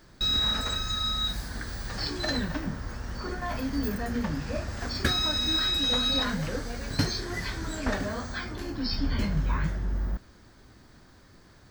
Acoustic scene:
bus